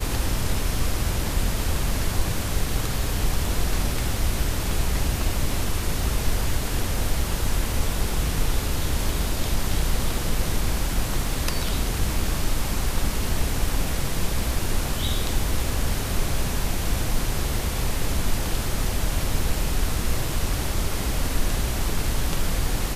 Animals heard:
Blue-headed Vireo